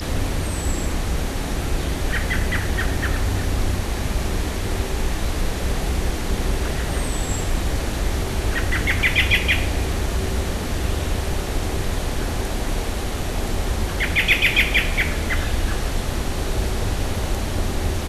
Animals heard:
American Robin